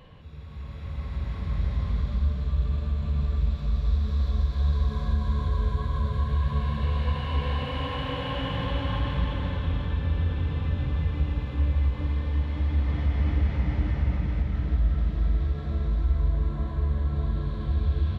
new ambience piece. i like this small section of audio at around 30 seconds in, it's a guitar-like bass sound. hope you dig it. some of those sounds sound like voices but i only used 1 voice sample in this.. the rest are manipulated instruments that sound like voices.